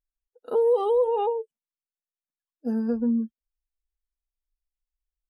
Nervous wail
A nervous, wailing cry when someone was stuck on how to do some work.
nervous, overwhelmed, scared, shiver, stressed, wail